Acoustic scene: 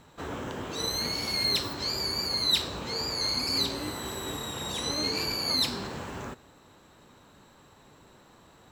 park